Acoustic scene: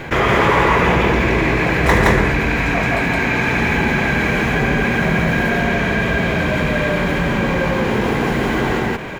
subway